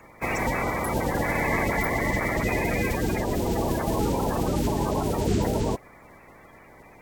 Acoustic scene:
subway station